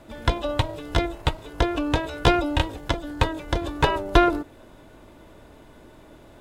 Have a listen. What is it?
fiddle melody 05
here the fiddler is picking the strings with his fingers as opposed to
bowing it (as is heard in my other fiddle samples on this site)